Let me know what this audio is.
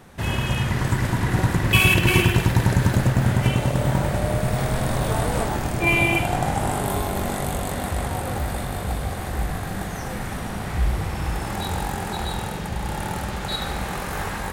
traffic heavy busy smooth throaty motorcycles rickshaws cars trucks horses horn honks airy movement2 India
horn, honks, trucks, India